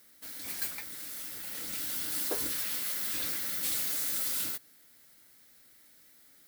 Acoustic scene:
kitchen